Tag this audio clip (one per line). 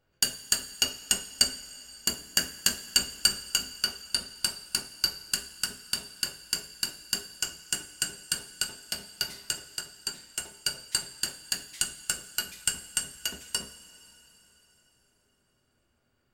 repair
hammer
mallet
construction
work